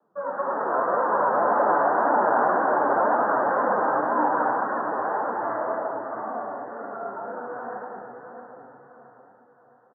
These are canned crowd sounds, recorded for a theatrical production. These were recorded in quad, with the design to be played out of four speakers, one near each corner of the room. We made them with a small group of people, and recorded 20 layers or so of each reaction, moving the group around the room. There are some alternative arrangements of the layers, scooted around in time, to make some variation, which would help realism, if the sounds needed to be played back to back, like 3 rounds of applause in a row. These are the “staggered” files.
These were recorded in a medium size hall, with AKG C414’s for the front left and right channels, and Neumann KM184’s for the rear left and right channels.